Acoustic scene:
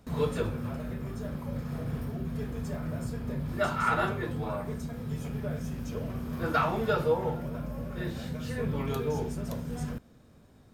restaurant